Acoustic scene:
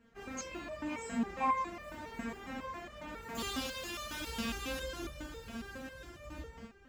subway